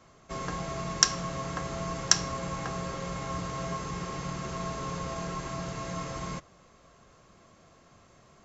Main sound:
valve